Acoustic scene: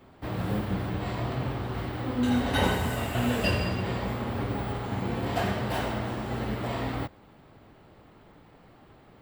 cafe